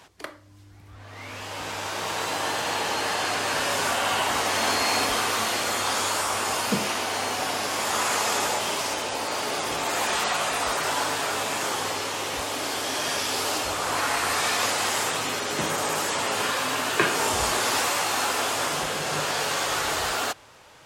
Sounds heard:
vacuum cleaner